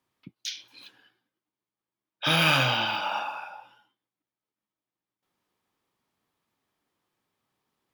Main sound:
sigh